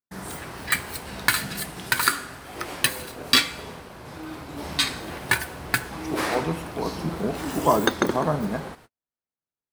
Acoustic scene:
restaurant